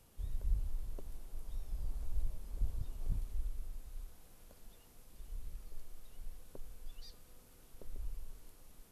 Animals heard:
Hawaii Amakihi